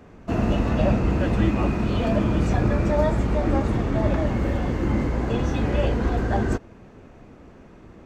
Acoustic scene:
subway